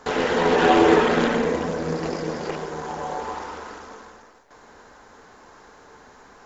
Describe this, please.
Other than cutting, slicing-- no effects were applied. A wooshy-mechanical sound.
Effect, Effects, Machine, Machinery, Mechanical, ToiletTrollTube, Woosh